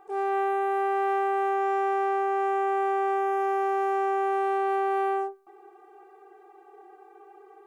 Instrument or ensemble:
trombone